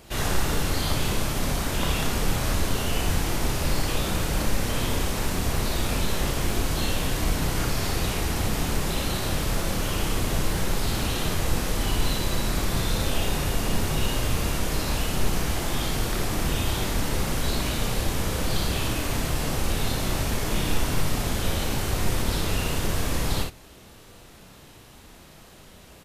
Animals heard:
Red-eyed Vireo, White-throated Sparrow